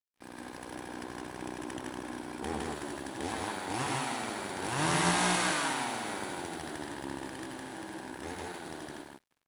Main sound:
chainsaw